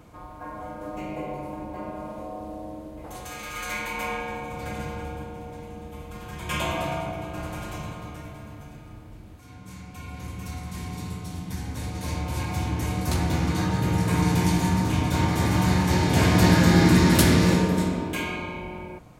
handrails sounds
Tapping and drumming on handrails in a corridor at UPF Communication Campus in Barcelona.
campus-upf, corridor, drumming, handrails, metal, rhythm, tanger-upf, tapping, UPF-CS14